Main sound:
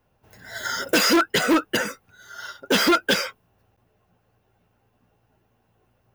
cough